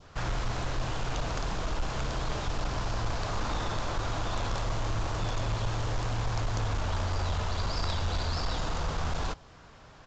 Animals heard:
Blue Jay, Common Yellowthroat